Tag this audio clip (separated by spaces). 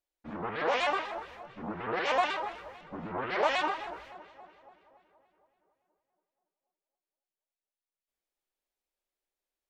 unearthly bizarre pro technica dreamlike